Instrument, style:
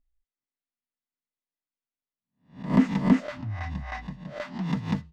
drum kit, neworleans